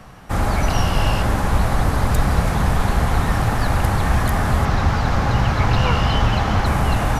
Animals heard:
American Goldfinch, Baltimore Oriole, Red-winged Blackbird